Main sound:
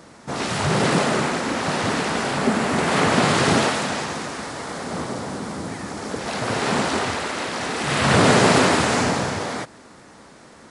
waves